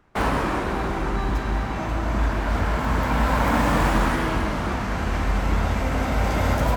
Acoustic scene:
street